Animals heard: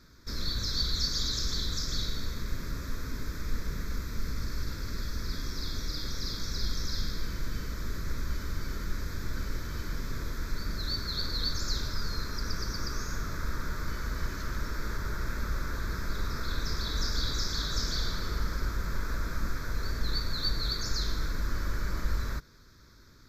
Black-throated Blue Warbler, Blue Jay, Chipping Sparrow, Hooded Warbler, Ovenbird